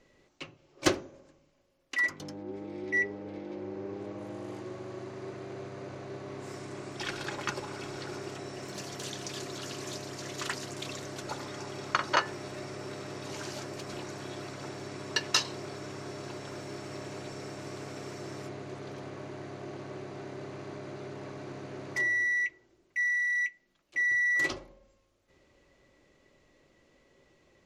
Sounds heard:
cutlery dishes, microwave, running water